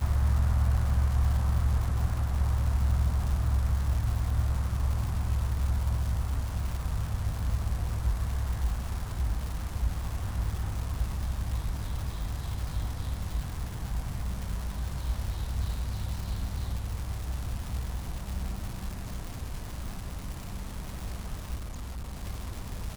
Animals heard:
Ovenbird